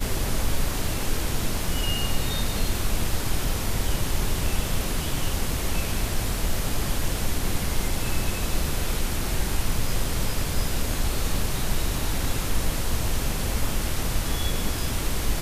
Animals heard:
American Robin, Hermit Thrush